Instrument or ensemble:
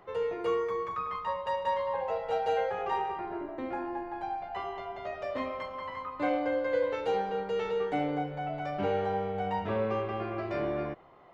solo piano